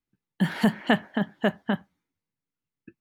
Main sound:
laughter